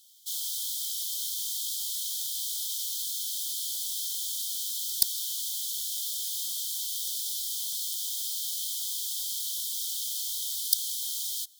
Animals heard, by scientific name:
Poecilimon hamatus